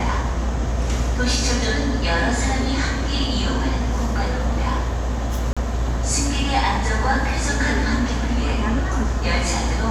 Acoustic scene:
subway station